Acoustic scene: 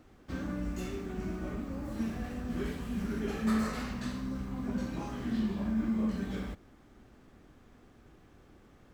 restaurant